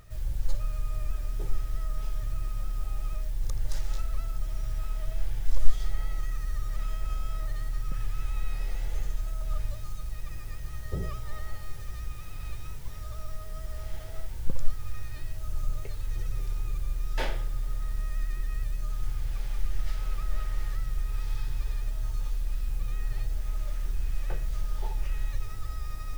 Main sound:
mosquito